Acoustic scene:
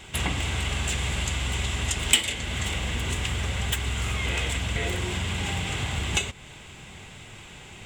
street